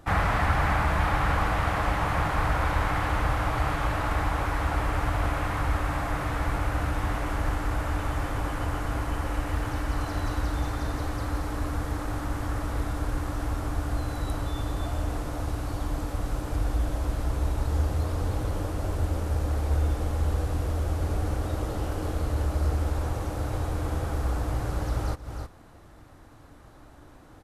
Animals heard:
Black-capped Chickadee